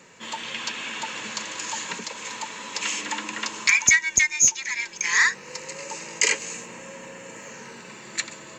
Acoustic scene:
car